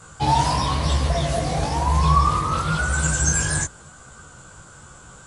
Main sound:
siren